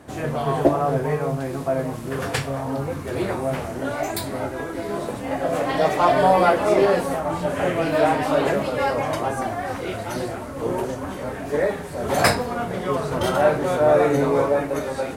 Recording made with Zoom H4 at the canteen in Barcelona, Spain.